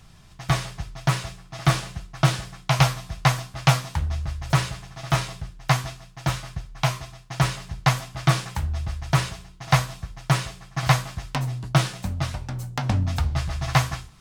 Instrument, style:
drum kit, neworleans